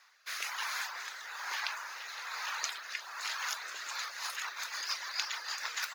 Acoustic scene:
park